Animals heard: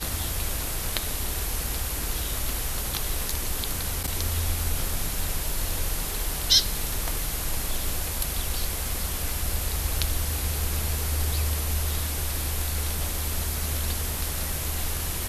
Hawaii Amakihi